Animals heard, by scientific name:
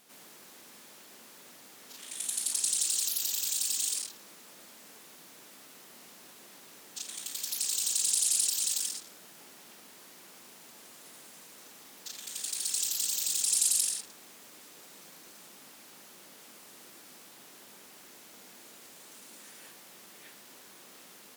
Chorthippus eisentrauti